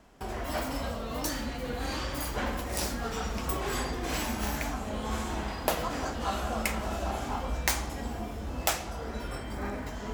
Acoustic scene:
restaurant